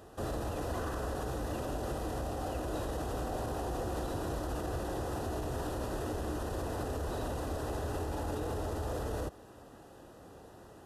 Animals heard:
Red-bellied Woodpecker